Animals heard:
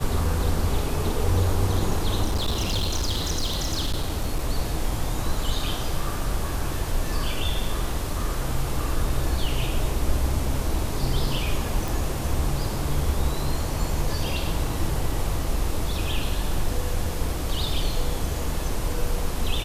Eastern Wood pewee, Ovenbird, Red-eyed Vireo